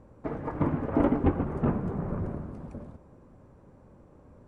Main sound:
thunder